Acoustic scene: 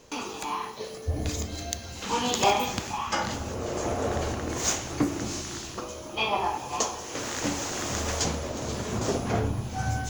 elevator